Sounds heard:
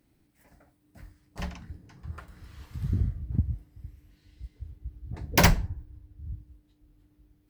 door open close, footsteps